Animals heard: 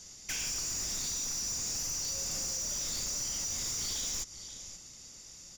Buff-breasted Wren, Ruddy Quail-Dove